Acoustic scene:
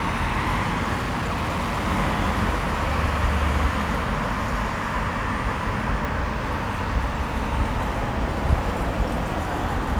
street